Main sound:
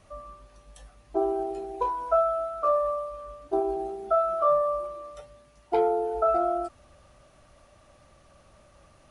piano